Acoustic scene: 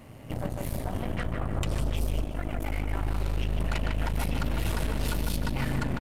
car